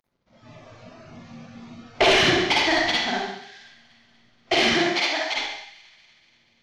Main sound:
cough